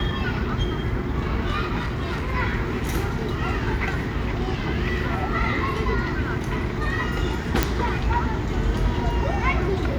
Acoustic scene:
residential area